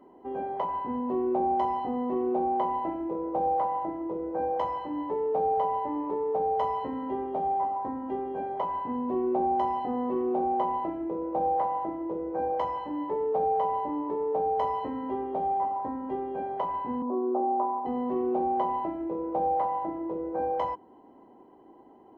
Piano loops 050 octave up long loop 120 bpm
free, bpm, simplesamples, simple, reverb, Piano, music, 120, 120bpm, loop, samples